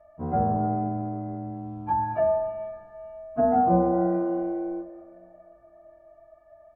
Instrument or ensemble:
solo piano